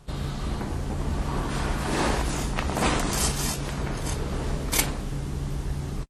Moving while I sleep. I didn't switch off my Olympus WS-100 so it was recorded.
human, field-recording, lofi, household, nature, bed, noise, body, breath